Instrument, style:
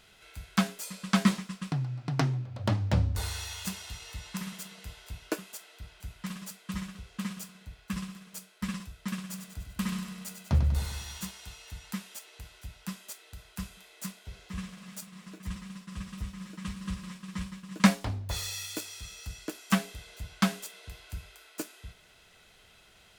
drum kit, latin